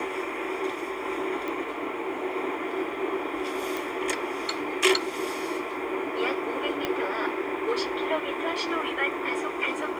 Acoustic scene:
car